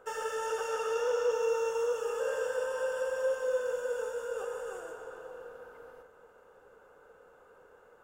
My rendition of a moaning wraith.
Creepy, Ghost, Halloween, Horror, Moaning, Scary, Spooky, Wraith